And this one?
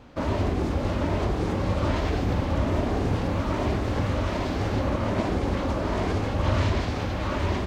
eerie sound of a wind turbine spinning.